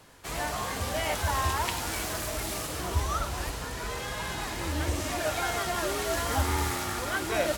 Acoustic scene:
park